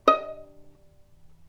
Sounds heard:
bowed string instrument, musical instrument, music